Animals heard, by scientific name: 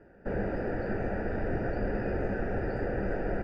Adenomera marmorata